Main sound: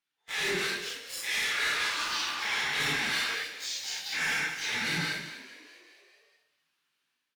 laughter